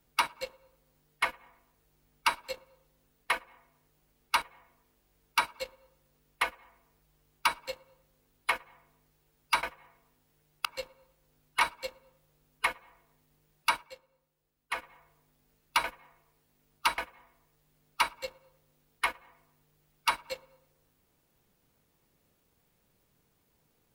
Kaappikello, tikitys, käynti / Grandfather clock ticking, 3-part ticking, slightly fixed old recording
Kello käy, raksuttaa rauhallisesti. Kolmiosainen tikitys. Hieman korjailtu vanha äänitys.
Paikka/Place: Suomi / Finland / Helsinki
Aika/Date: 10.03.1961
Clock, Finland, Finnish-Broadcasting-Company, Grandfather-clock, Kaappikello, Kello, Kellot, Longcase-clock, Soundfx, Suomi, Tehosteet, Tick, Ticking, Tikitys, Yle, Yleisradio